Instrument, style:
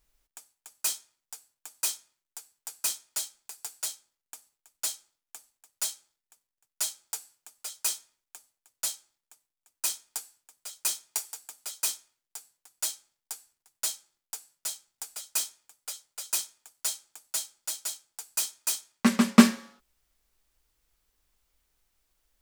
drum kit, jazz